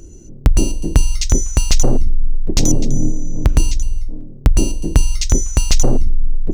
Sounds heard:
drum kit, percussion, musical instrument, music